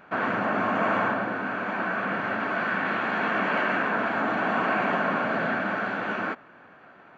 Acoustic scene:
street